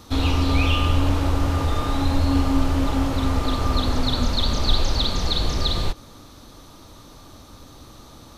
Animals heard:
Eastern Wood pewee, Ovenbird, Scarlet Tanager